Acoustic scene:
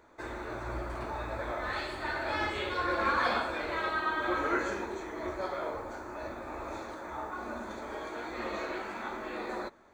cafe